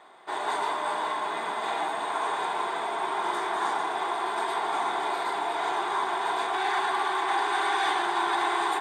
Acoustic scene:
subway